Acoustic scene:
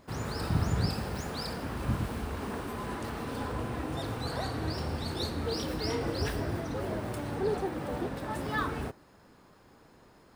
residential area